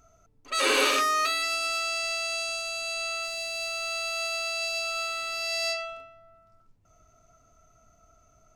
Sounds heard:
bowed string instrument, musical instrument, music